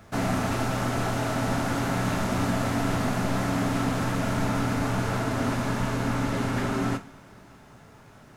metro 04 - in the train, a seller
seller, in the train, air, subway ambient
ambiance, CDMX, city, field-recording, spanish, subway, train